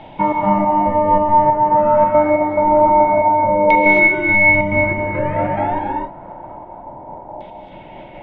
Ds.ItaloW.TrumpeterGirl.4
desperate call for Help. S.O.S.